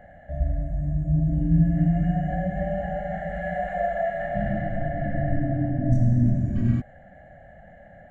Oh Noise2
A granular texture generated in Kontakt, recorded live to disk in Logic and edited in BIAS Peak.
electronic, granular, processed, soundscape, synthesized